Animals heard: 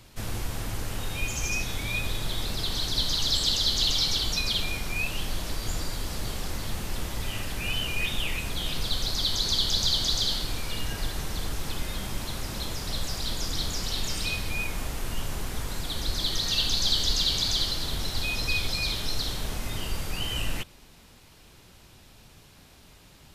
Black-capped Chickadee, Black-throated Green Warbler, Ovenbird, Scarlet Tanager, Tufted Titmouse, Wood Thrush